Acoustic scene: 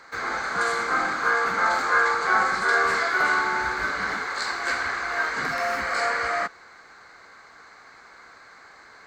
cafe